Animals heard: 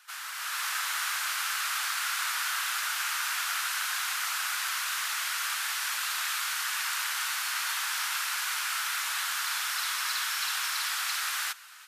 Black-throated Green Warbler, Ovenbird